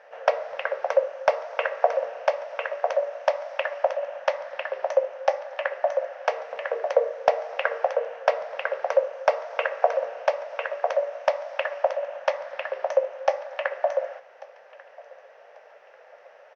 musical drips stylised
This is a stylised musical dripping sound effect, that can be easily loopd..... it was created by me for a stage play
drip, drop, musical, notes, tap, water